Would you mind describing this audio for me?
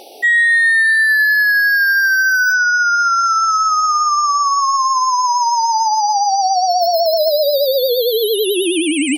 Generated with Cool Edit 96. Sounds like a ufo taking off. Frequency actually C6 I believe. Accidentally overwrote file names... oops.
tone, mono, ufo, multisample